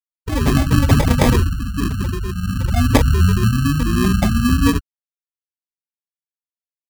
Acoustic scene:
bus